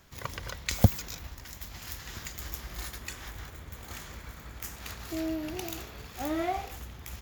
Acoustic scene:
park